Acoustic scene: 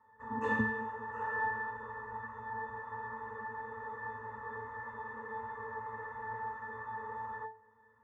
elevator